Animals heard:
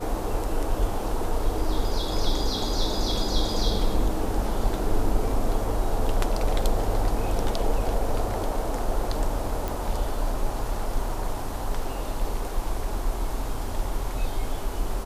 Hermit Thrush, Ovenbird, Red-eyed Vireo